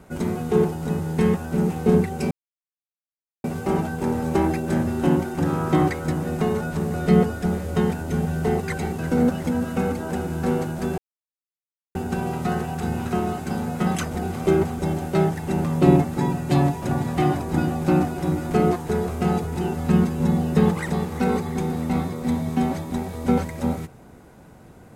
Spanish Guitar Loop
A somewhat Spanish sounding Acoustic Guitar Loop
acoustic, acoustic-guitar, classical, clean, guitar, loop, pluck, plucked, Spanish-guitar, string, strings